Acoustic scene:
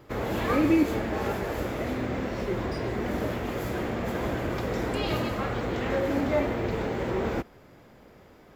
cafe